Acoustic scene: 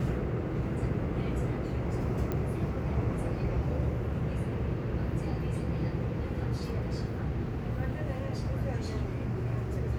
subway